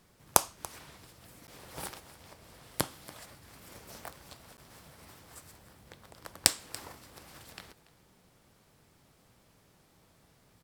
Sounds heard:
zipper (clothing), domestic sounds and home sounds